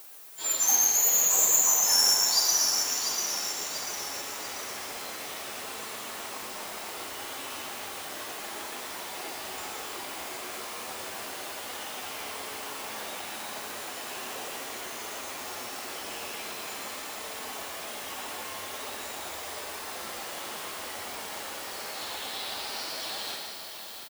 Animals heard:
Brown Creeper, Common Yellowthroat